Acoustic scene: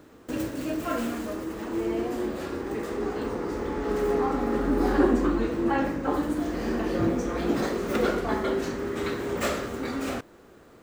cafe